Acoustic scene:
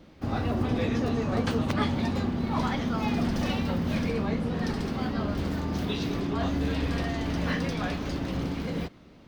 bus